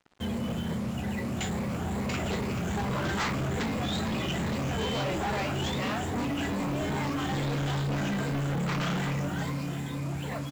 Gong Garden - Temptle Gongs Atmos
Recorded in Michael Askill's Gong Garden, Melbourne. The Gong Garden is an interactive soundscape, where people are invited to play, feel and listen to a myriad of gongs that are set out.
Temple Gongs